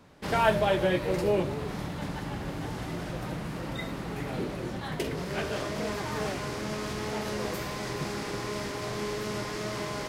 Snack Bar Ambience in São Paulo, Brazil
Short recording of a snack bar ambience in a street corner in downtown São Paulo. Recorded using a Zoom H1 portable recorder without any edits.
ambience, no-edit, field-recording, s, machines, zoom-h1, atmosphere, city, brazil, o-paulo, street, traffic, ambient, people, dialog, announcements, soundscape, town, noise